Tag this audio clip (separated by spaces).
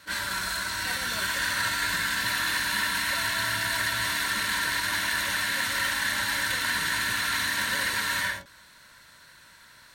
WINDOW INSTITUTE